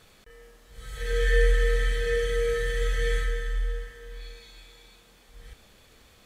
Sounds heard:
glass